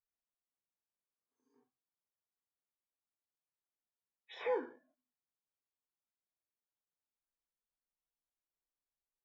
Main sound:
sneeze